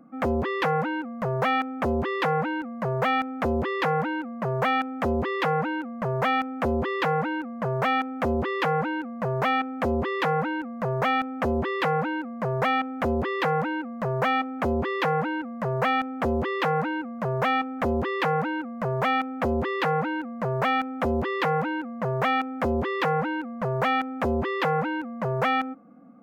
04 Good Loop
Arpio5 Synth Arpeggiator
Arpeggiator, Arpio5, Synth